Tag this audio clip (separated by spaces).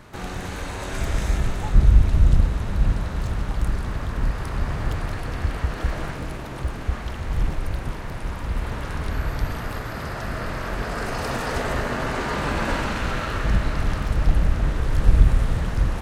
Monotonous Traffic Water Wind